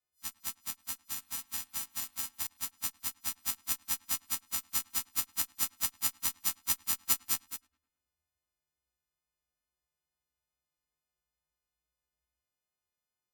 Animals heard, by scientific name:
Chorthippus vagans